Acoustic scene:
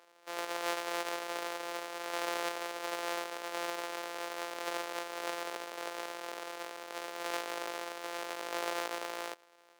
cafe